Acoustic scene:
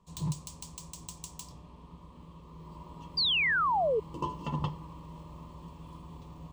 kitchen